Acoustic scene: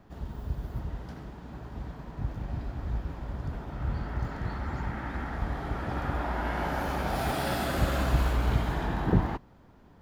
residential area